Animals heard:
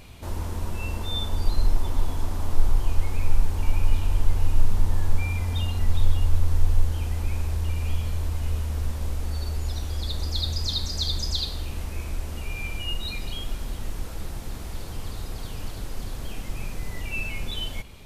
American Robin, Blue-headed Vireo, Hermit Thrush, Ovenbird